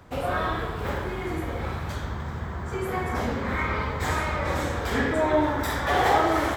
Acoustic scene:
restaurant